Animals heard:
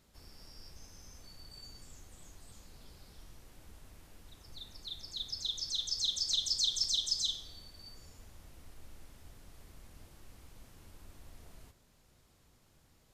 Black-throated Green Warbler, Blackburnian Warbler, Ovenbird